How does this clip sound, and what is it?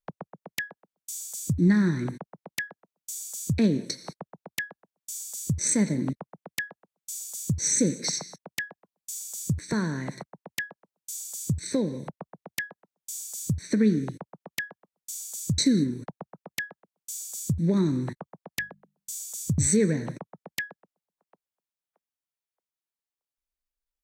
The counts are set in two-second intervals, voice quadrupled and spread in the panorama. Gaps filled with electronic percussion.
voice, processed, countdown